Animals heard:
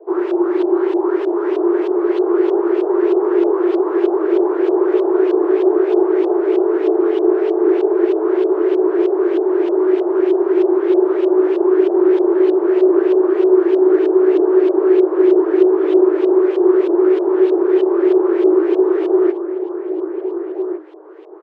Black-throated Green Warbler, Red-eyed Vireo